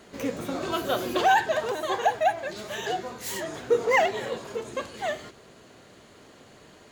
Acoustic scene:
restaurant